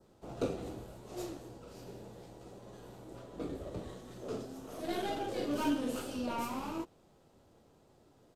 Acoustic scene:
cafe